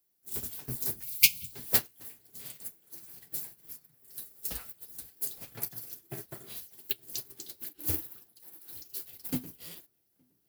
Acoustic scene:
kitchen